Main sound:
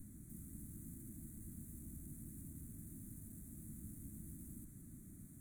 fan